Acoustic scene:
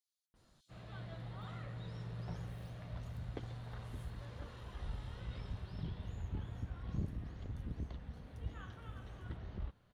residential area